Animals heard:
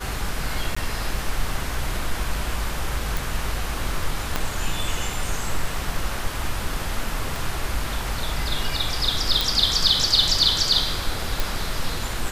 Black-throated Blue Warbler, Blackburnian Warbler, Ovenbird, Wood Thrush